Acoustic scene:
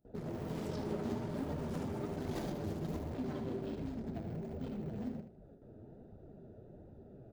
bus